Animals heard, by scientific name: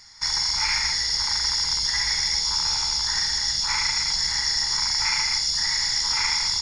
Boana albopunctata